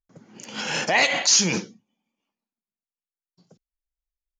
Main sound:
sneeze